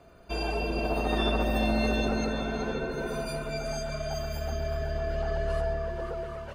This is an atmospheric background suited to science fiction/horror/suspense environments. It was recorded using Reaper, with sounds coming from Independence, Loom, AAS String Studio and AAS Player VST instruments.
Ambient, Atmosphere, Dark, Horror, Scary, Scifi, Suspense